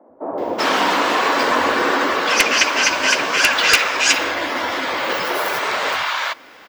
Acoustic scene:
park